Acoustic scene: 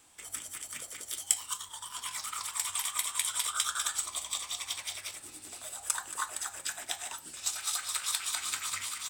restroom